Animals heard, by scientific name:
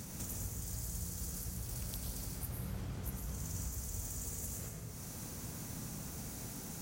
Chorthippus biguttulus